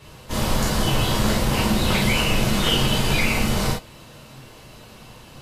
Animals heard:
Scarlet Tanager